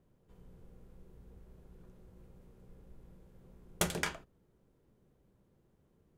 Toothbrush counter
dropping a toothbrush at different distances onto a counter
counter, field-recording, toothbrush, hotel, H6